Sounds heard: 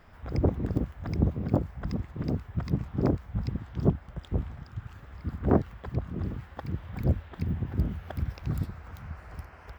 footsteps